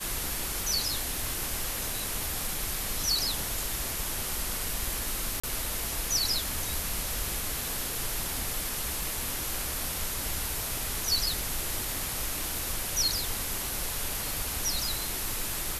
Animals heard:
Warbling White-eye